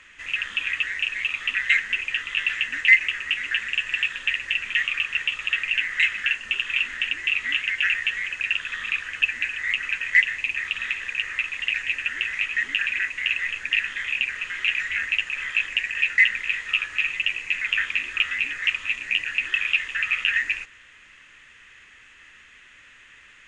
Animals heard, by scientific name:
Boana bischoffi, Leptodactylus latrans, Scinax perereca, Sphaenorhynchus surdus